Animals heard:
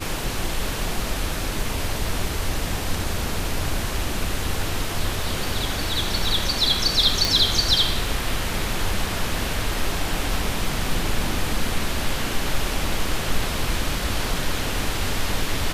Ovenbird